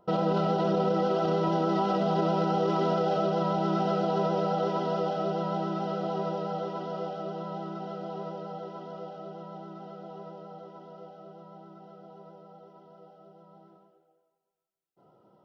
Four-voiced choral chant. Made on a Waldorf Q rack.
atmospheric, chant, choir, choral, ethereal, synthesizer, synthetic, voices, waldorf